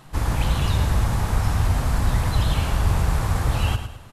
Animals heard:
Red-eyed Vireo